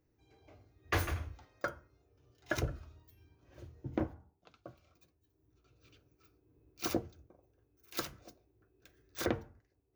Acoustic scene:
kitchen